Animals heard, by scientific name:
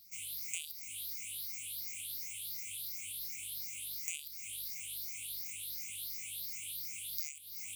Poecilimon thessalicus